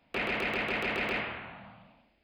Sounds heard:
gunshot and gunfire, explosion